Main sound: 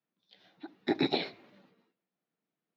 throat clearing